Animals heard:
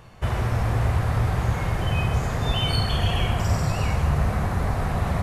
American Robin, Wood Thrush